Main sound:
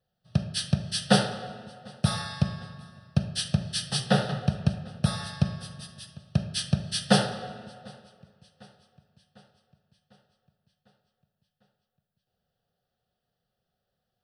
drums